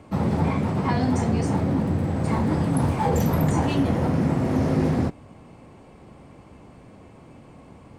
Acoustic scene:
bus